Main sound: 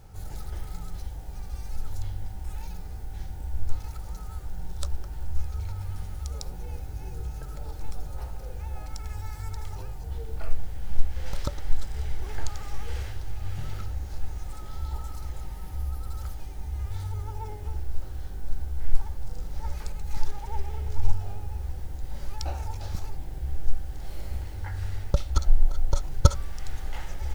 mosquito